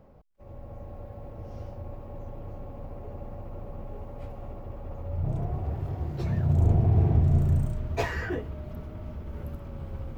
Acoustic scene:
bus